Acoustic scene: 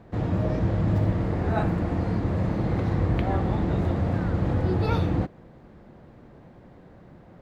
park